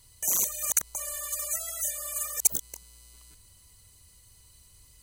vtech circuit bend057
Produce by overdriving, short circuiting, bending and just messing up a v-tech speak and spell typed unit. Very fun easy to mangle with some really interesting results.
speak-and-spell, circuit-bending, micro, music, digital, noise, broken-toy